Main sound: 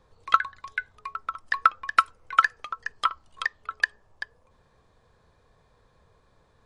bird chirp